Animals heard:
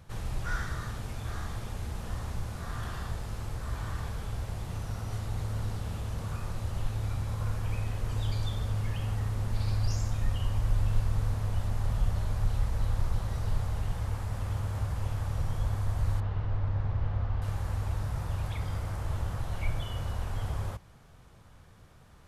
American Crow, Gray Catbird